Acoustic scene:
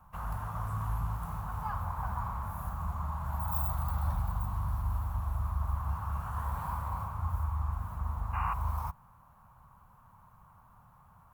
street